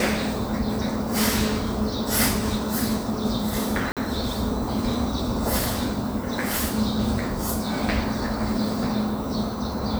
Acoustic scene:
residential area